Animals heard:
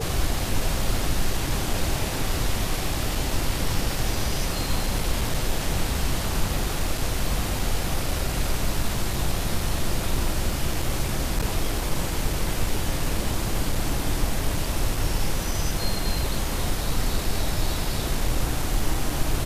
Black-throated Green Warbler, Ovenbird